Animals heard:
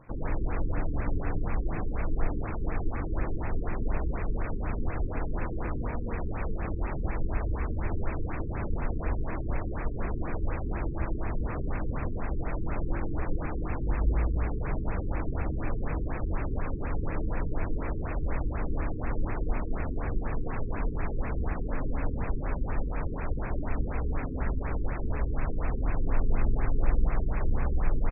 Hawaii Amakihi